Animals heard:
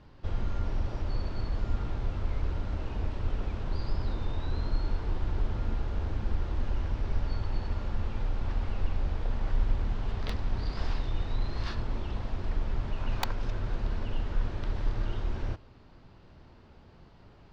Black-throated Green Warbler, Red-eyed Vireo